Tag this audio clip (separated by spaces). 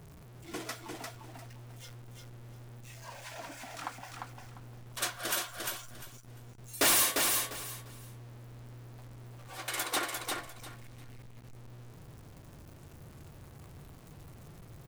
clang clank clanking clink iron metal metallic ting